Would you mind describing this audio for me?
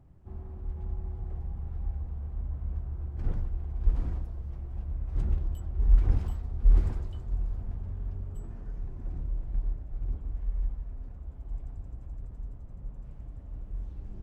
Tourist Bus Internal 02
Bus, Internal, Tourist